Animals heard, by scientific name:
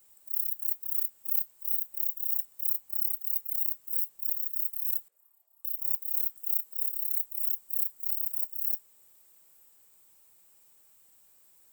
Platycleis sabulosa